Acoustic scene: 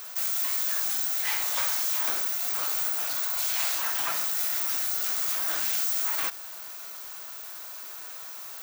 restroom